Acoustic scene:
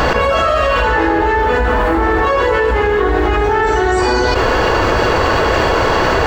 subway station